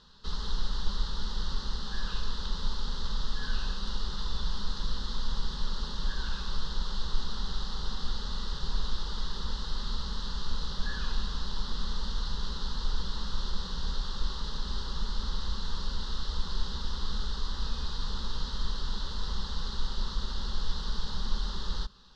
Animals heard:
Blue Jay